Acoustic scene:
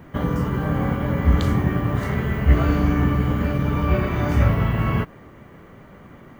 park